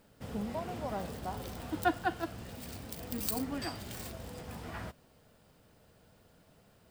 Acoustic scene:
cafe